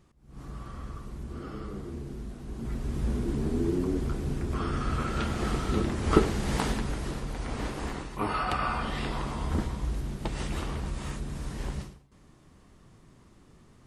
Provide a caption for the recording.
Moving while I sleep. I didn't switch off my Olympus WS-100 so it was recorded. The neighbour's moped didn't wake me up.